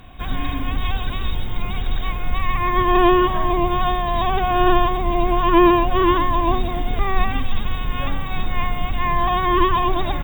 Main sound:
mosquito